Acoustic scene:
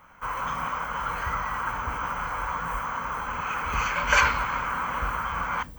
park